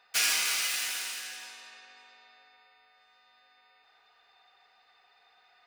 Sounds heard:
hi-hat, cymbal, percussion, musical instrument, music